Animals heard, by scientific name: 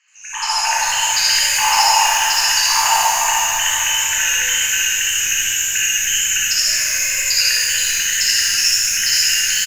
Dendropsophus nanus, Leptodactylus podicipinus, Physalaemus albonotatus, Scinax fuscovarius